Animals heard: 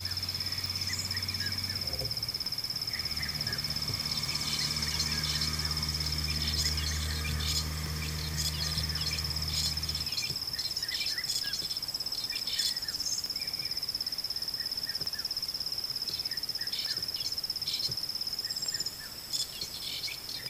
Fork-tailed Drongo